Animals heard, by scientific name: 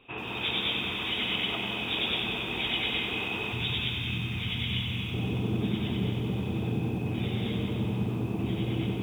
Pterophylla camellifolia